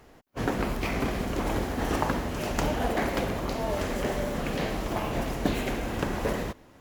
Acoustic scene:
subway station